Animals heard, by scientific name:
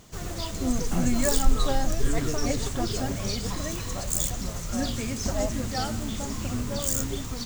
Chorthippus brunneus